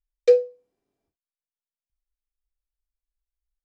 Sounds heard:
cowbell, bell